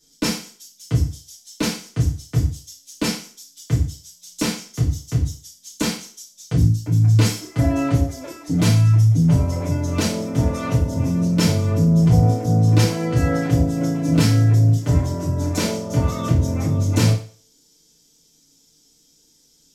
groove rhodes
An idea that didn´t make the final cut using guitar and rhodes.
naumusiclab
hip-hop, loop